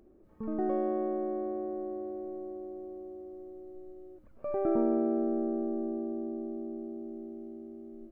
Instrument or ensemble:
electric guitar